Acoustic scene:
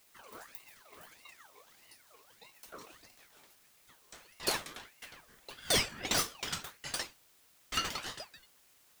kitchen